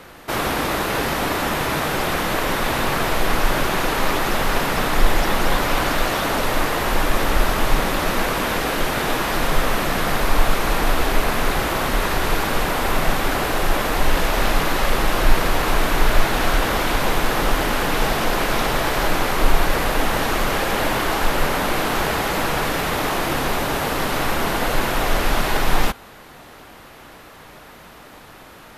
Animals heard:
American Pipit